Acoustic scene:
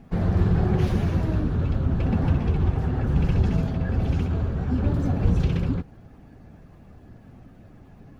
bus